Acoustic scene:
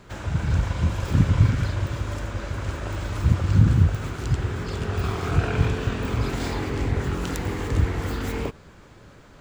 residential area